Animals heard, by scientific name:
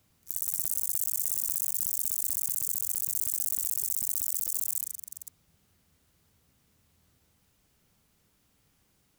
Conocephalus fuscus